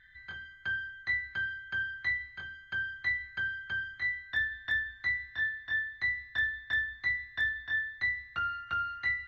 A simple piano melody created for the Music Stock of CANES Produções.
It's an easy-to-edit loop, a beautiful and simple melody, i started tapping the keys and this tune reminded me of my childhood, so there's the name for it.